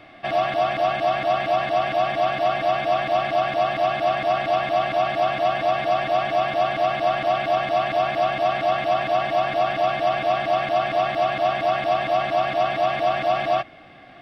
looping annoying scifi voice alarm
My voice saying most of the word "wide" taken from something else that I had been playing around with, each channel run through a process of Goldwave's mechanize effect, low-pass filter, and mechanize again with a different frequency in each channel to create a single sideband effect. Then ran it through pitch change with low fft, different pitch in each channel, to add more odd frequencies to my voice, then blended the channels together with through-the-skull effect, and finally snipped that bit out of the whole file and pasted several times.